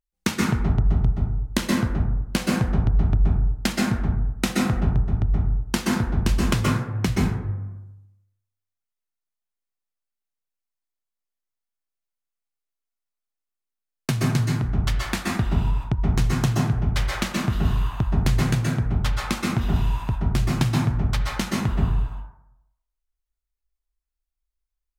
Time of the season Parte A
Drum Part A of "Time of the Season" made with my trusty elektron machinedrum uw
Drums, Electronic, elektron